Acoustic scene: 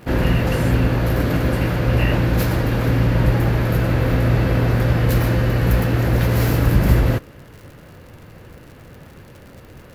subway station